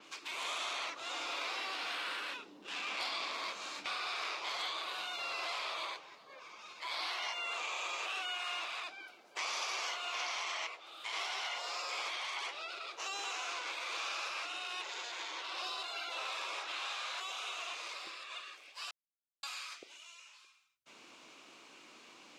Corellas screeching
Australian Corella birds screeching away.
Australia, Australian, birdcall